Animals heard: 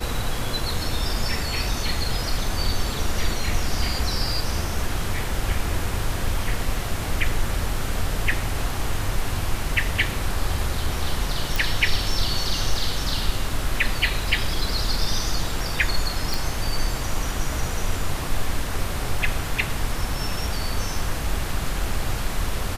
Black-throated Blue Warbler, Black-throated Green Warbler, Hermit Thrush, Ovenbird, Winter Wren